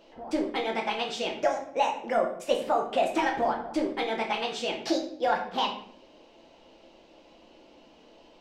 teleport vocals 140 bpm
remix of Mushino's "Hyperspace" vocals, combines samples from 2 parts.
I cut parts, sequenced, and eq'd the vocals into a 4-bar loop at 140 bpm.